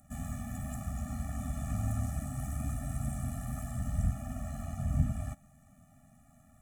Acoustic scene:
street